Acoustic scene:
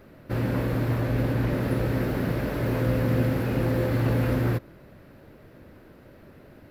subway station